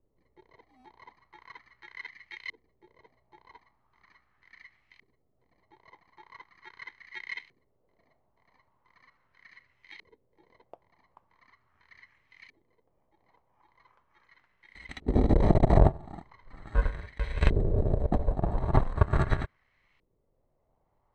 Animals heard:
Yellow-breasted Apalis